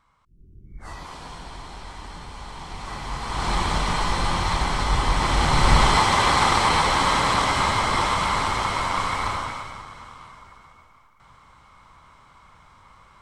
whisper inhalish1
Just some examples of processed breaths form pack "whispers, breath, wind". Extreme time-stretching (granular) and reverberation.
suspense, noise, breath, steam, processed